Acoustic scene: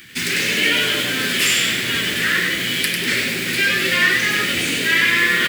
cafe